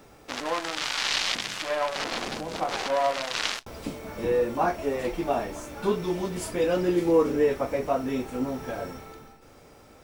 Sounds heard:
speech, human voice